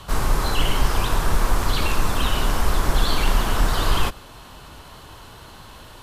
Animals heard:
Red-eyed Vireo